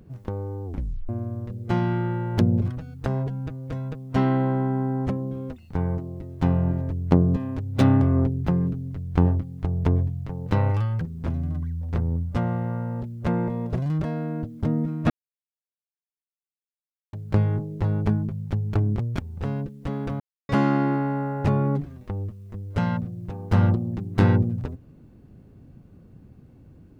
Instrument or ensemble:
acoustic guitar